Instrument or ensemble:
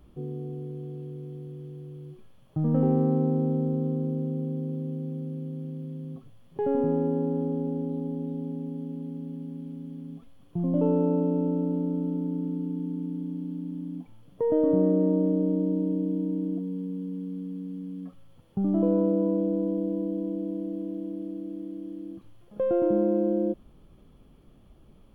electric guitar